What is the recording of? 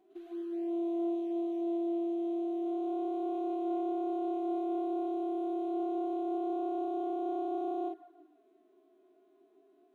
One of several multiphonic sounds from the alto sax of Howie Smith.